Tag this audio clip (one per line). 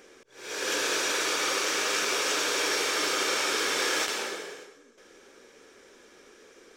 Electric
Robot
Machine